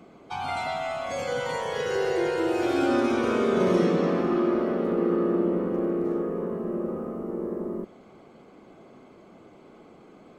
piano harp down 6
Grand piano harp glissando recorded on Logic Pro using a Tascam US-122L and an SM58
glissando, harp, piano